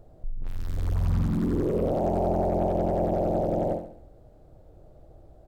FM Ambient Noise
Ambient sound made with Korg Volca FM